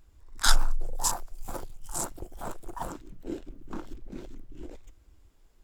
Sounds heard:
chewing and mastication